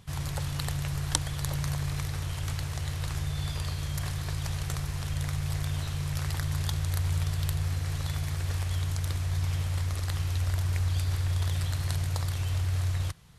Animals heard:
Black-capped Chickadee, Eastern Wood-Pewee, Red-eyed Vireo